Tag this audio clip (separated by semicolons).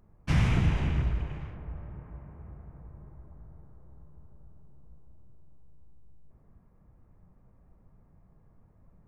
Lightening; Rain; Crack; Thunder; Torrent; Electrical; Sky; Bolt